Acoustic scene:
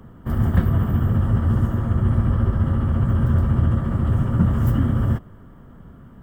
bus